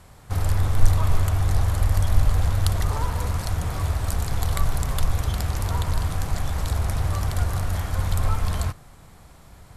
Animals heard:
Canada Goose